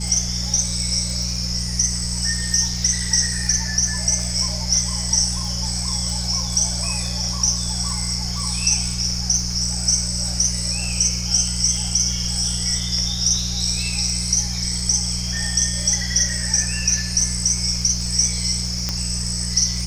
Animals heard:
Black-faced Antthrush, Black-tailed Trogon, Dusky-capped Greenlet, Dusky-throated Antshrike, Hauxwell's Thrush, Long-winged Antwren, Paradise Tanager, Plumbeous Pigeon, Spot-winged Antshrike